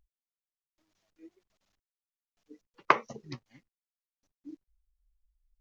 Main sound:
cough